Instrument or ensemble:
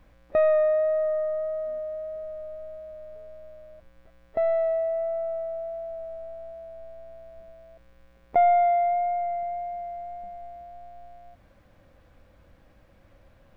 electric guitar